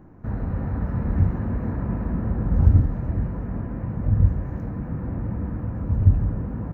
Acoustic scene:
car